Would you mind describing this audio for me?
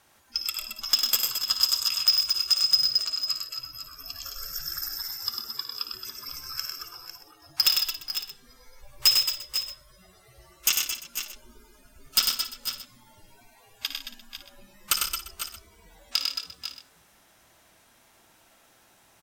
porcelain clinks slides
two mini porcelain plant pots clinking together